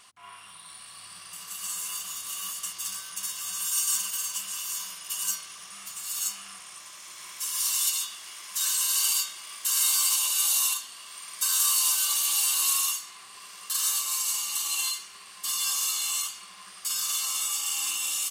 Metal disc grinder cutting concrete recorded outdoors, from a 3 meters (9ft) distance.
Zoom H6
XY stock microphones